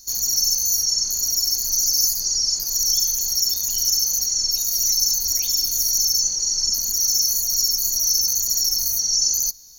Desert Night Air With Bird Call
I recorded this on a road side one night just south of Lajamanu in northern Tanami Desert in Australia. I was hoping to get the sound of the night air with crickets chirping etc. But a strange thing happened, there was a bird awake, chirping late into the night. I kind of liked it.
atmos, atmosphere, australia, birds, crickets, Desert, evening, feild-recording, insects, night